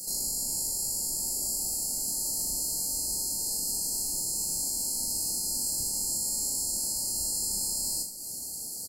Street light noise
Street light with sodium-vapor lamp produces noise with freuqency of 50 Hz.